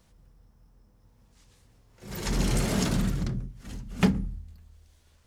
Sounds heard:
sliding door, door, domestic sounds and home sounds